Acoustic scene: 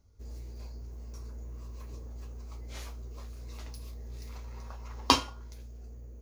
kitchen